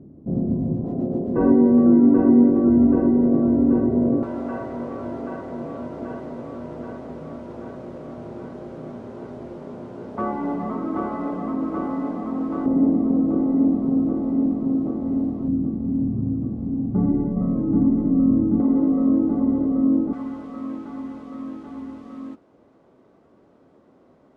YZ7tomisssomebody
beauty, feelings, longing, mode, sad